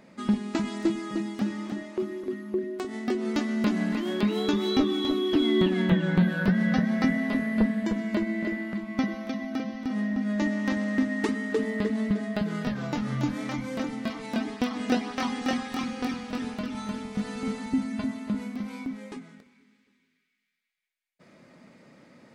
More output from yet another Analog Box circuit that, as far as I can figure, I created. Not quite as musical as you might prefer, because the delays don't seem to be timed with the pitch changes, but whatever... this still evokes a sort of mood for me. I can't quite place it, but it kind of takes me back to the early 1970's, reading "Saga UFO Report" and watching "In Search Of...", even though neither had music like this. So I just thought I should include this little snippet of output in case anyone else finds it fun. You're not likely to find it useful, IMHO. The reason I say "as far as I can figure" is that this circuit goes way back to my early days of messing around with Analog Box, and for all I know, I may have started with an existing bot and just changed it around, but when I went looking through the available jambots out there, I never noticed anything very much like this one. So I think I created it. Oh well. In any case, I did create this sound file.